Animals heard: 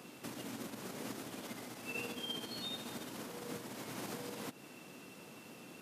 Hermit Thrush, Mourning Dove